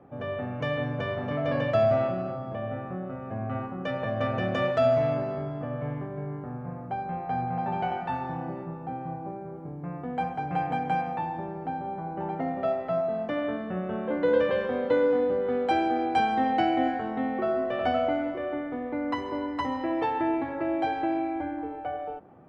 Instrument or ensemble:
solo piano